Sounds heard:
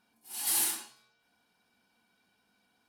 tools